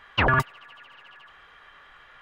17talien perc
Alien-ish perc sound. Added 2 LFO: pitch and filter modulation. On the background, an alien laser can be heard.
drum, laser